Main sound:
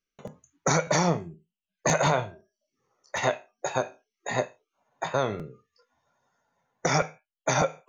cough